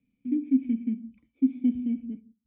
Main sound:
laughter